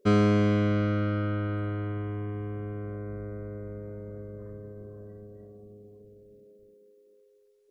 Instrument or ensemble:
harpsichord